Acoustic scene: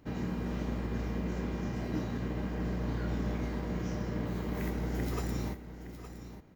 kitchen